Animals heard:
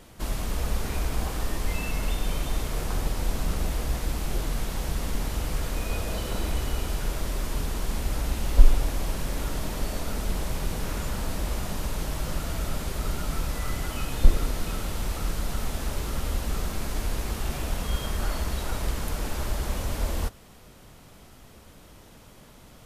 American Crow, Hermit Thrush